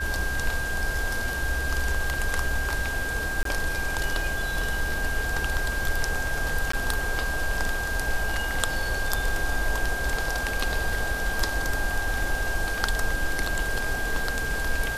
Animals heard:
Hermit Thrush